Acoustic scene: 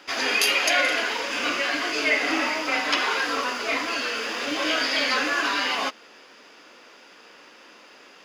restaurant